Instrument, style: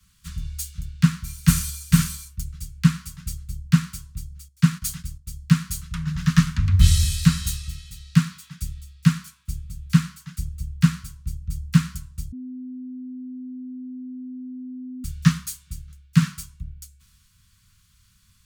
drum kit, rock